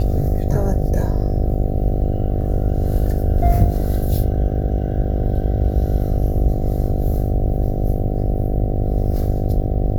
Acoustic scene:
car